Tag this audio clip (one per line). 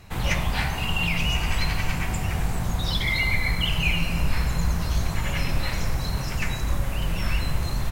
park
atmosphere
tit
le-mans
background
spring
field-recording
nature
general-noise
blackbird
birds
raven
ambient
ambience
sparrows
soundscape
sparrow
ambiance
bird
birdsong